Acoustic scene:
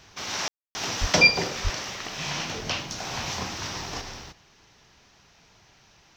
elevator